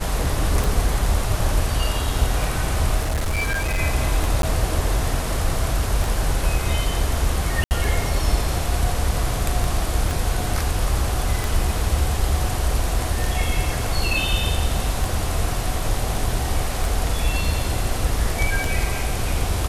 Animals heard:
Wood Thrush